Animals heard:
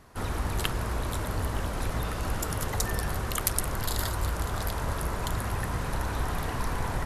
Blue Jay, Northern Cardinal